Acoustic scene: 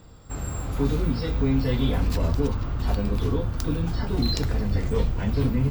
bus